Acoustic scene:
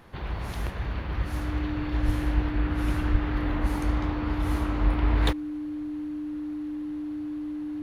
residential area